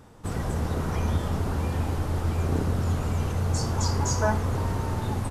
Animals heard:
Rufous-capped Warbler